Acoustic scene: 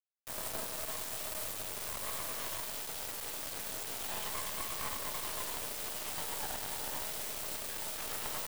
restroom